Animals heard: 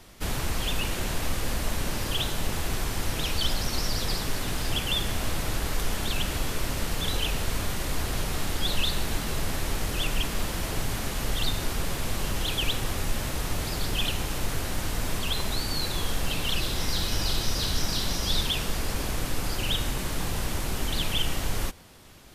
Chestnut-sided Warbler, Eastern Wood pewee, Ovenbird, Red-eyed Vireo